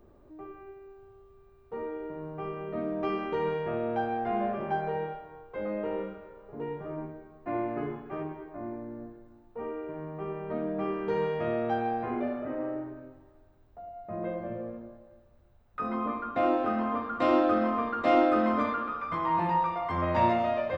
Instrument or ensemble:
solo piano